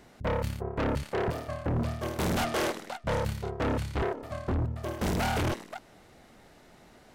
A choppy, dark bass line, with lots of weird filter sequence and noises.